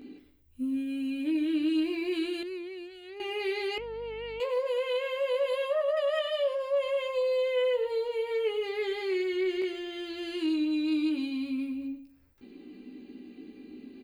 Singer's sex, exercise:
female, scales